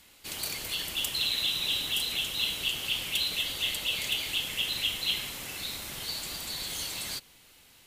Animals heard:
Gray Apalis